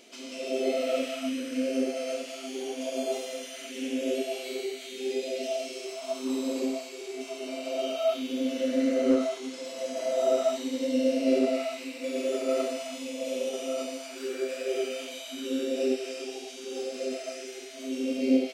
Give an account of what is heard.
This piece was made with Buddha Orchestra in the KX Studio Environment.